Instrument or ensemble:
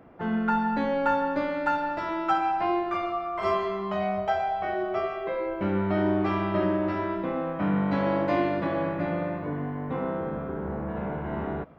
solo piano